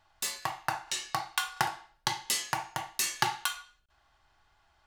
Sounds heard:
drum kit, percussion, musical instrument, music